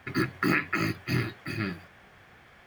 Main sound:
throat clearing